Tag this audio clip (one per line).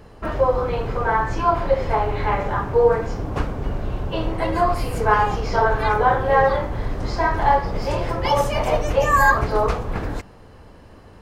departure
ferry
field-recording
horn
music
ship
shipshorn
siren